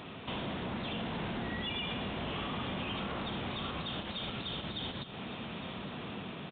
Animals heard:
American Crow, Ovenbird, Red-eyed Vireo, Wood Thrush